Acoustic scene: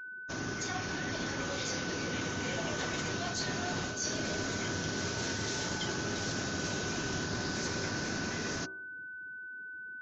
subway